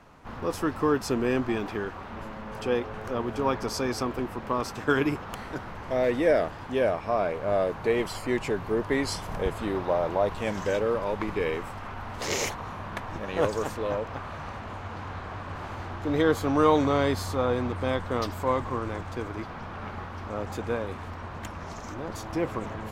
GGB A0201 opening remarks
Ambient recording near the Golden Gate Bridge in San Francisco, CA, USA as recordists prepare for a contact-mic and photo session. Recorded October 18, 2009 using a Sony PCM-D50 recorder with wind sock. Good reference level for recordings in this pack: conversation, foghorns, seagulls, etc.
seagull, wikiGong, built-in-microphone, ambient, microphone, spoken-words, traffic, field-recording, bridge, banter, foghorn, Golden-Gate-Bridge, Sony-PCM-D50